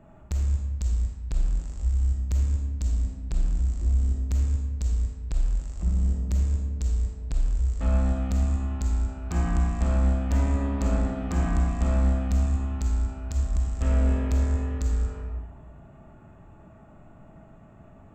dramatic and minimalist theme with psychadelic salsa piano and some kind of sub dub bass
You can use the full version, just a piece of it or mix it up with 8 bar loopable chunks.
video, danger, game, electro, promise, music, bass, synth, loopable, pact, salsa, piano, loop, psychadelic, dramatic, drama, dub, phantom, sub, retro, theme, circus